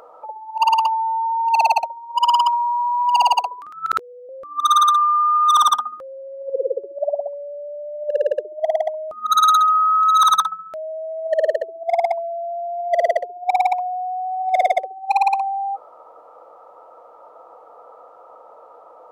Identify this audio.
The second song is a whistle by introducing a whistle in a mono range. It join a height's progressive variation with a wahwah effect and a repeat. Then i tried to take some elevation by inserting the higher sound pieces where the sinusoidal sound variation was less variating.
This song aims to recreate the whistles of Aliens's Guns like in B Movies.